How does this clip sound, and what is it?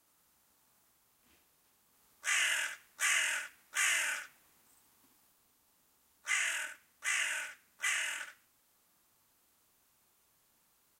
crow rington 16b
rington, crowing, crow